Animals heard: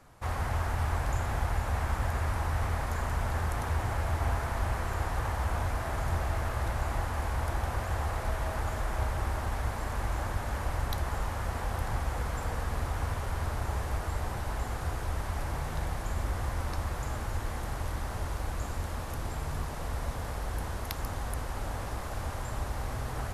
Northern Cardinal